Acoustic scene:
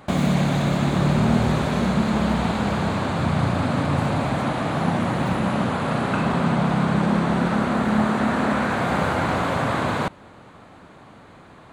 street